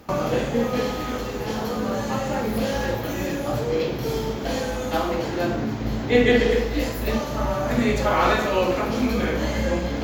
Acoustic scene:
cafe